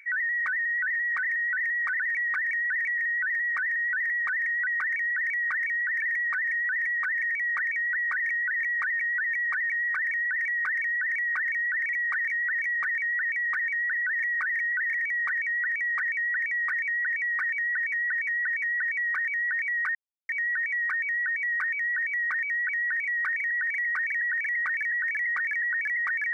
SSTV - Slow-scan television image. Original photo created by me, used MultiScan on Mac OS X via Soundflower to Audacity to convert image to Martin HQ1 SSTV format.